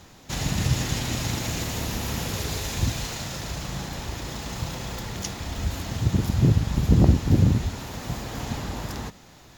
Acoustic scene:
street